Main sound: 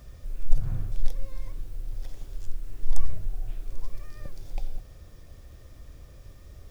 mosquito